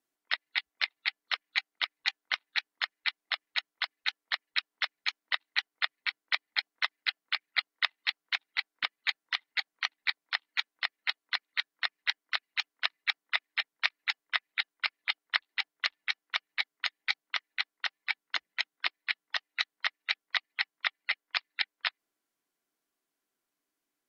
Ticking of mechanical (wind-up) clock, as captured with a simple homemade piezo contact microphone attached to the rear surface. The clock was a cheap folding travel alarm ("Equity" brand, made in China and purchased at a local pharmacy), and the microphone was made from a Radio Shack piezo buzzer.
mechanical, tick, wind-up, clock, contact-microphone, piezo, ticking, contact